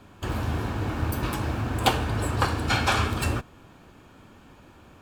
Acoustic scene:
restaurant